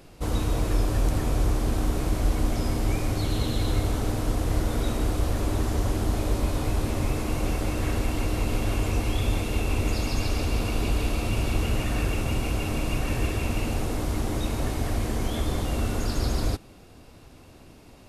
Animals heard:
American Robin, Eastern Towhee, Northern Flicker